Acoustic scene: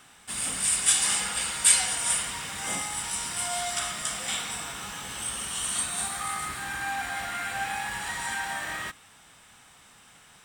cafe